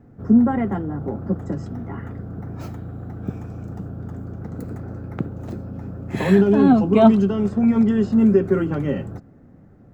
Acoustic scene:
car